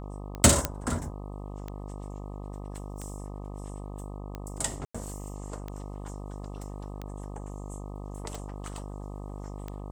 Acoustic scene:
restroom